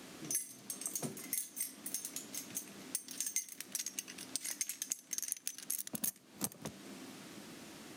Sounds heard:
keychain, wardrobe drawer open close